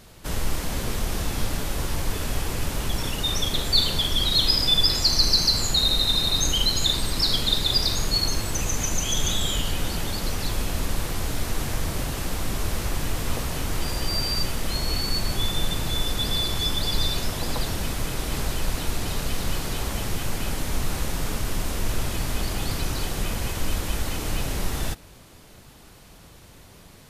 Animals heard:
Blue Jay, Common Yellowthroat, Magnolia Warbler, Olive-sided Flycatcher, Red-breasted Nuthatch, White-throated Sparrow, Winter Wren